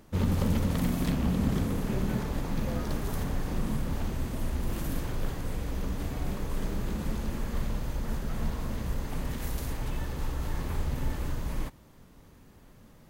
0045 Music and traffic street
Music from a shop with stopped cars in a small street. Welder in the background
20120116
welder, seoul, traffic, korea